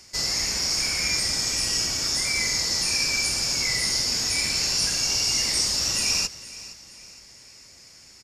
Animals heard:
Black-faced Antthrush, Hauxwell's Thrush, Thrush-like Wren, unidentified bird